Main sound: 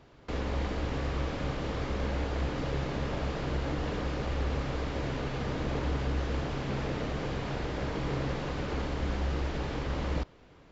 fan